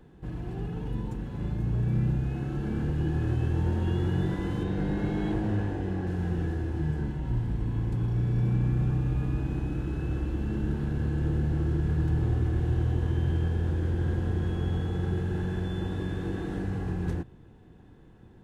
Henkilöauto, ajoa, Citroen 2 CV / A car, start, driving on asphalt, slow down, engine shut down, interior, Citroen 2 CV, a 1981 model
Citroen 2 CV, vm 1981, rättisitikka. Käynnistys ja ajoa asfaltilla n. 80 km/h, pysähdys, moottori sammuu. Sisä.
Paikka/Place: Suomi / Finland / Vihti
Aika/Date: 09.08.1995